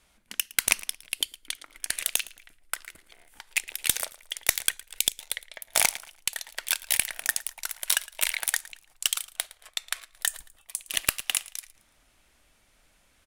Miked at 3-4" distance.
Crumpling and twisting a metal pop can.